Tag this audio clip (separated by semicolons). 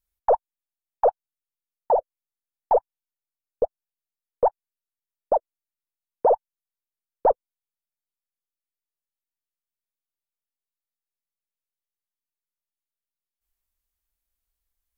de; lluvia; mejorado